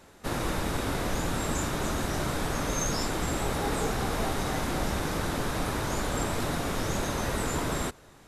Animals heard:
Steely-vented Hummingbird